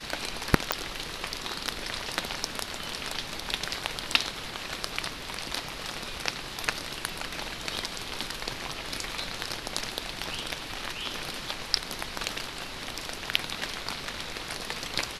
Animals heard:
Iiwi